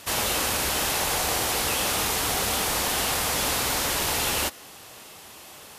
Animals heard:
Red-eyed Vireo